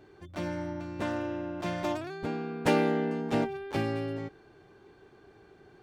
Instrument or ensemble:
acoustic guitar